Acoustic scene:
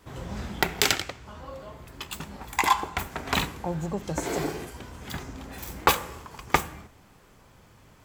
restaurant